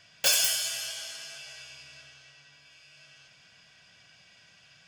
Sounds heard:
hi-hat, cymbal, percussion, musical instrument, music